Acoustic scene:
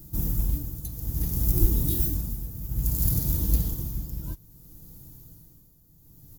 park